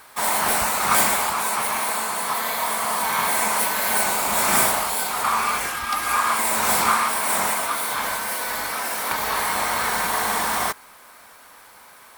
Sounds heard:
vacuum cleaner